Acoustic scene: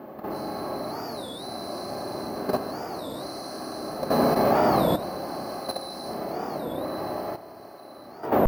residential area